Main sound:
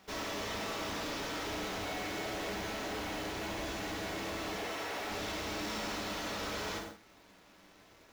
fan